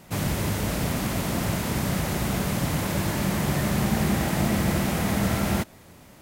Church bell at midnight
Recorded in Reinbek, a small town next to Hamburg. Before and after the bell i left some atmo.
Recorded with a Zoom H2n. M/S.
Church, bell